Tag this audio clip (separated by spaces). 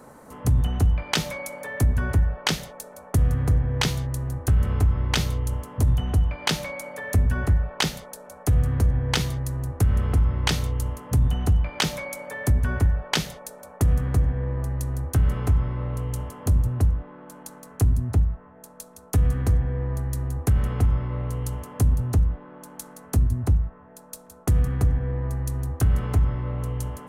90 backround bass beat bpm drum free loop loops music percs piano podcast